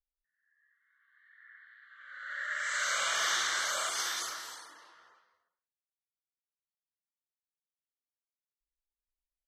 Ghost Fx
A processed 909 ride cymbal... I went on a mad processing excursion for about 10 mins, threw in lots of crap and ended up with this.
ghost, eerie